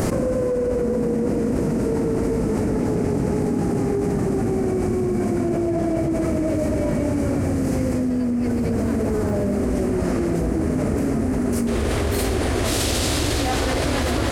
Medellin Metro Busy Frequent Walla Stereo
Ambience and walla from a Medellin's metro station with frequent trains passing by Stereo. Recorded with Zoom H3-VR.
Crowd, Walla, Waiting-Subway, Busy-Subway, Ambience, Metro